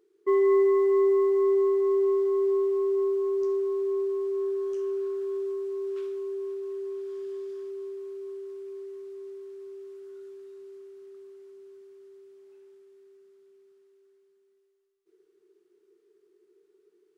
mono bell -7 G 16sec
Semi tuned bell tones. All tones are derived from one bell.